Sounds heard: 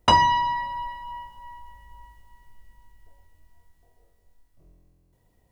piano, keyboard (musical), musical instrument, music